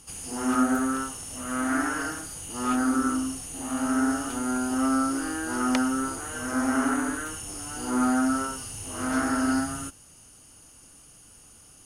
Recorded with Canon S5IS in fall of 2009 after the devastating storms that hit the Philippines. Palawan was spared serious damage. We live in Puerto Princesa, Barangay San Jose, Palawan, Philippines.
frog, field-recording, frogs, puerto-princesa, philippines, palawan